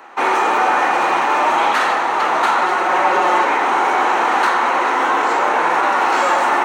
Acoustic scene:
cafe